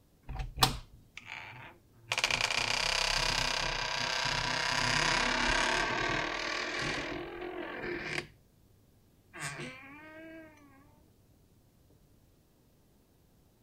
creepy door opening
creepy, door, horror, opening, sinister, spooky